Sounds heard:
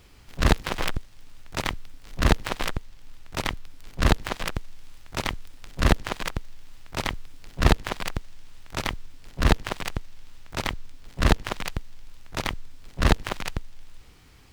crackle